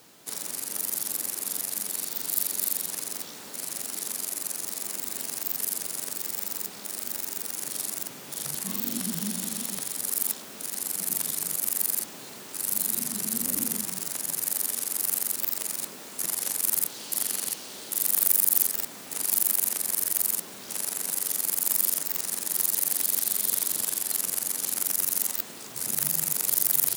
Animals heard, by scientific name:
Bicolorana bicolor